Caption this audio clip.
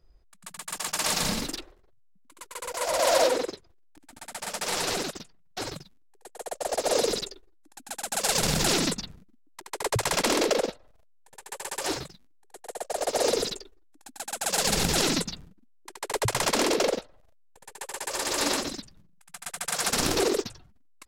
Digital Nanobot Foreplay
Two messy digital grasshoppers covered in bytes going at it binary style.
nanobot, electronic, foreplay, digital, abstract